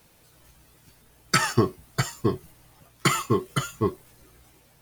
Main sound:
cough